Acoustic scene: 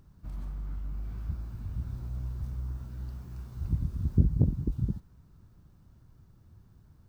residential area